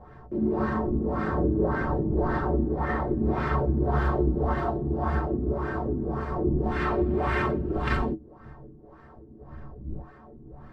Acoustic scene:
elevator